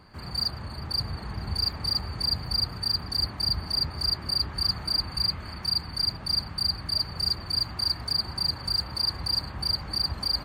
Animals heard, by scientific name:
Gryllus campestris